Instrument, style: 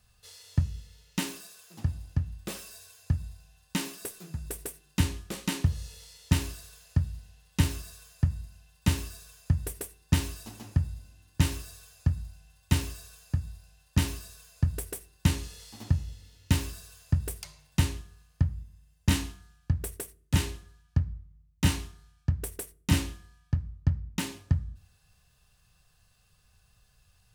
drum kit, rock